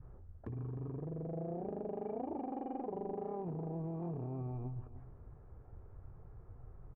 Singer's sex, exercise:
male, arpeggios